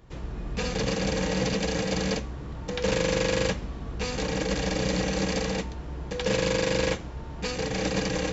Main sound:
slide rail